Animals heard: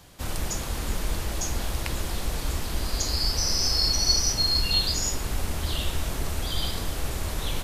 Black-throated Green Warbler, Red-eyed Vireo